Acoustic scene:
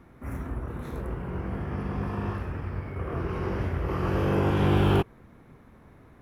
street